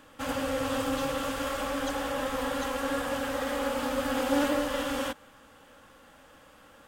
A Swarm of bees flying around flowers and food, we can hear some farm animals.
bees, bee, buzzing, swarm